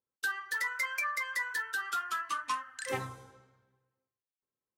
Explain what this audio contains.
Cartoon Game Zany Ending
Cartoon, Ending, Game, Zany